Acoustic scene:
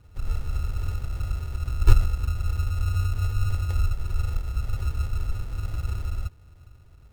park